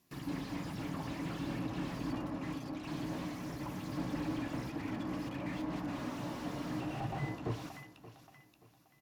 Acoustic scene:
kitchen